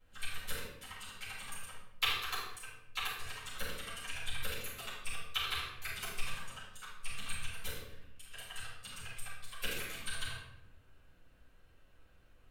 Slower mechanical keyboard typing
Kailh Blue switches, comparable to MX Blue
Recorded with Tascam DR-07 stereo microphones, normalized and amplified in Audacity.
typewriter, Keyboard, sound, typing